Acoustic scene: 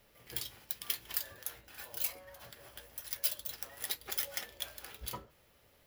kitchen